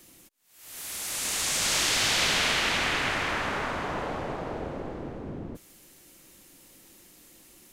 A white noise downwards sweep.